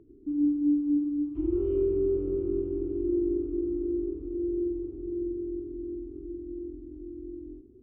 juskiddink Tuning a Roland Oetter acoustic guitar vocalling-rwrk
remix of "Tuning a Roland Oetter acoustic guitar" added by juskiddink (see remix link above)
slow down, filter, stereo tremolo, reverb